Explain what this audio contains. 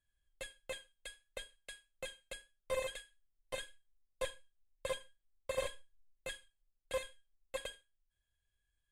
A series of irregular metallic blips. Made on an Alesis Micron.
alesis, blips, metallic, micron, synthesizer